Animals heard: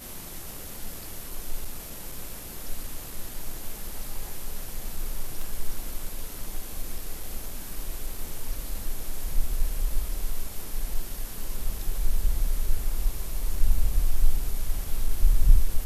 unidentified bird